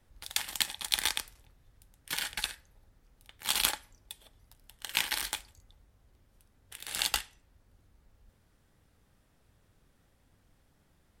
grinding salt from a salt grinder
grinding, kitchen, salt